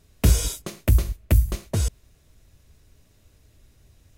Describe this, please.
140 break beat drum loop 3
140 bpm break beat drum loop
bpm, break-beat, 140, dubstep, drum-loop